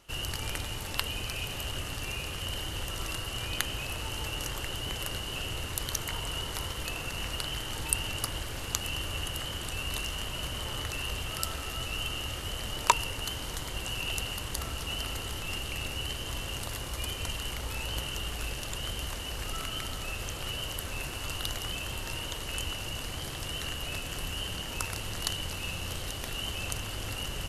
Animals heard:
Canada Goose